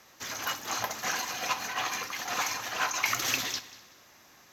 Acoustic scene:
kitchen